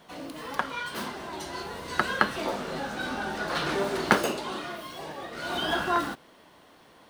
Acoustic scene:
restaurant